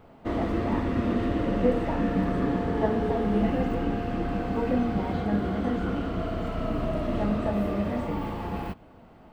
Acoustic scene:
subway